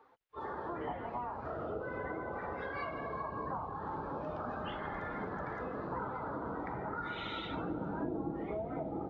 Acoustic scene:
park